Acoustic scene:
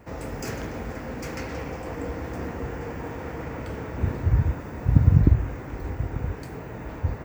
residential area